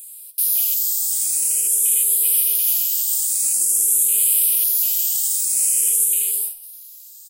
Drone Scream
digital, fx, harsh, sci-fi